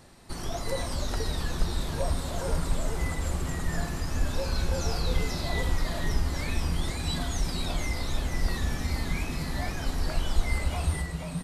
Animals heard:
Rufous-collared Sparrow, Yellow-backed Oriole